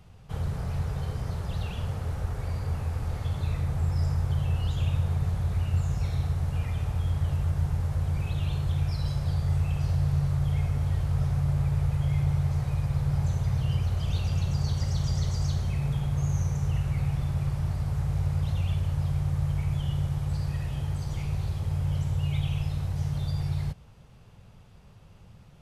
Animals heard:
Gray Catbird, Ovenbird, Red-eyed Vireo